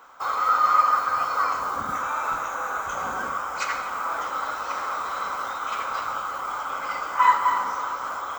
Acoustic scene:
park